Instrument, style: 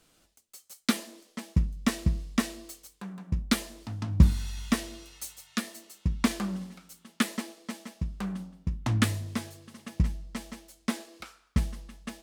drum kit, rock